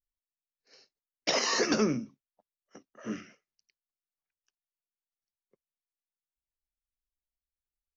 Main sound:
cough